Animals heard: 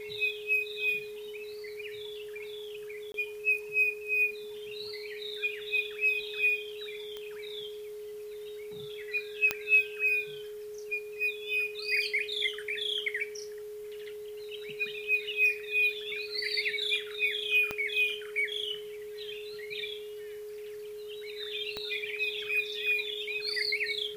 Sulphur-breasted Bushshrike, White-browed Robin-Chat